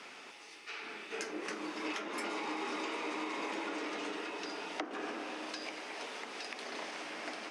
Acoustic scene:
elevator